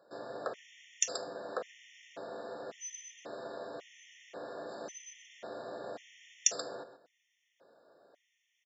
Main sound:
valve